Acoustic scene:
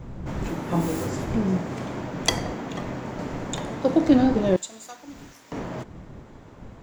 restaurant